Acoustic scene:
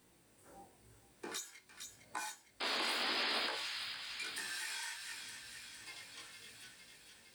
kitchen